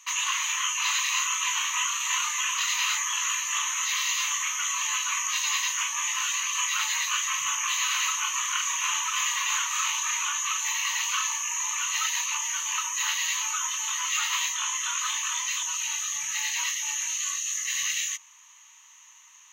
Ft Caroline near Spanish Pond 03
Swamp Crickets Atmosphere